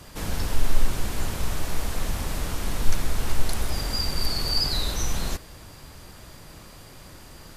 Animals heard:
American Goldfinch, Black-throated Green Warbler